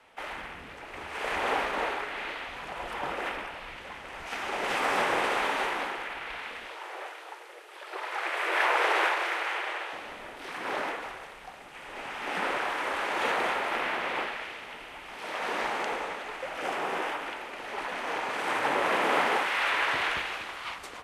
Waves recorded at Alkai beach, Seattle WA
environmental-sounds-research, atmosphere, seattle, water, space, sea